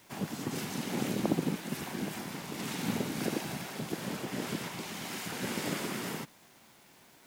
MySounds gwaetoy waves
Recordings made on a sound walk near Lake Geneva
nature, TCR